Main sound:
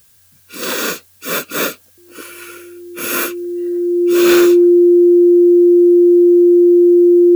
sniff